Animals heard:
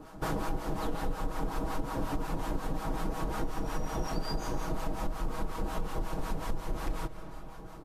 Black-throated Green Warbler, Red-eyed Vireo